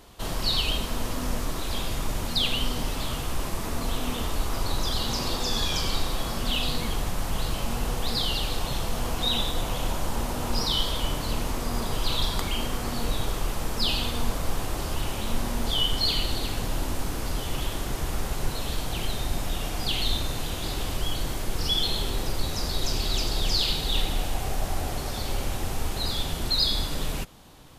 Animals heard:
Blue Jay, Blue-headed Vireo, Ovenbird